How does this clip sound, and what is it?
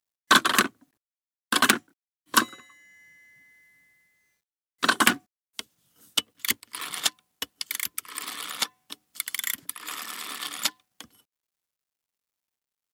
old phone
telephone, scheibe, old, hang-up, ring, appliance, dial, telefon, technica